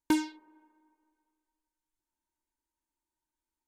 MOOG LEAD D#
moog minitaur lead roland space echo
moog, roland, space, lead, minitaur, echo